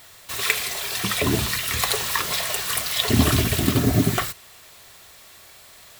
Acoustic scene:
kitchen